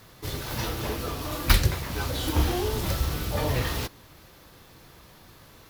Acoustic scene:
restaurant